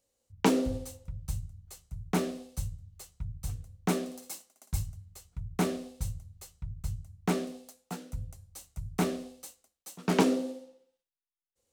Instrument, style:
drum kit, hiphop